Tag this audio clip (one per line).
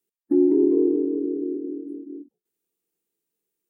abstract
away
design
digital
disappearing
effect
fade
Fantasy
game
instrument
Magic
sfx
sound
sound-design
sounddesign
strange
Video-Game